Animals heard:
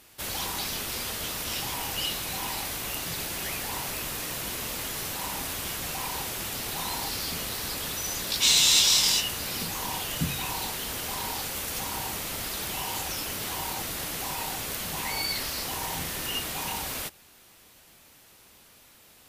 Ring-necked Dove